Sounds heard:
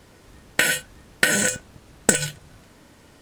fart